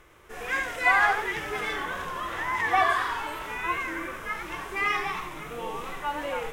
Children playing on a playground in a park (german and ohter languages)
Playground, children, german, outdoor, park, play, playing, playschool, sandbox, yard